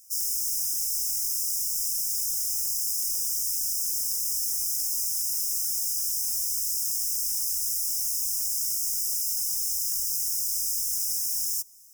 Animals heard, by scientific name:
Rhacocleis lithoscirtetes